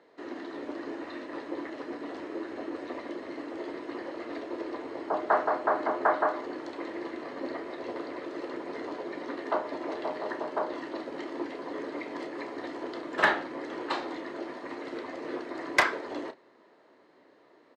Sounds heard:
coffee machine, door open close